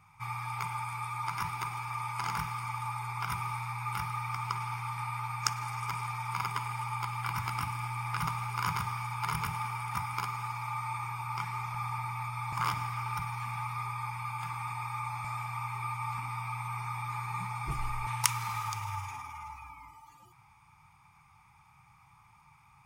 ExcelStor Ganymede - 7200rpm - FDB
An ExcelStor hard drive manufactured in 2004 close up; spin up, writing, spin down.This drive has 1 platter.
(ExcelStor J680)
disk, drive, excelstor, hard, hdd, machine, motor, rattle